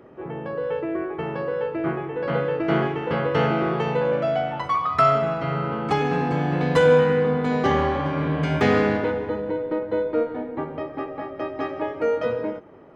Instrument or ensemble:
solo piano